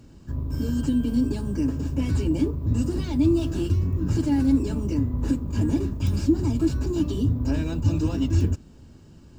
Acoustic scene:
car